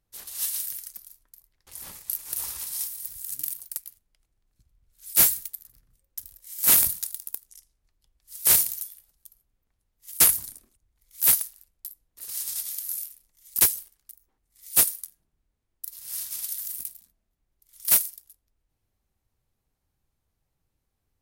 Dropping some seashells into a plastic bag. Recorded in a small room using Zoom's H1
plastic-bag, sea-shell, Foley